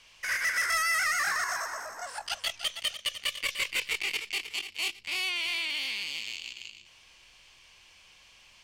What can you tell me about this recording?
moan5 ECHO HIGH PITCH
moan 5 is like a witch cackle, this is the high pitch version. Done in audiocity by Rose queen of scream.
haunted, creepy, halloween